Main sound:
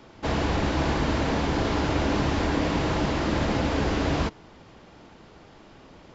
fan